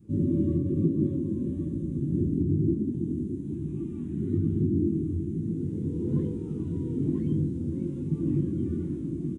wendywater2minheel
and sound editing.